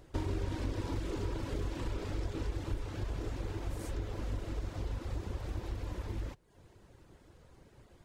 tractor Case II CX90 exterior driving and passby fast close perspective stereo M10
This sound effect was recorded with high quality sound equipment and comes from a sound library called Tractor Case II CX90 which is pack of 34 high quality audio files with a total length of 39 minutes. In this library you'll find various engine sounds recorded onboard and from exterior perspectives, along with foley and other sound effects.
auto, automobile, by, car, city, close, diesel, doppler, exterior, fast, heavy, machine, machinery, mobile, pass, passby, road, slow, tractor, traffic, truck, vehicle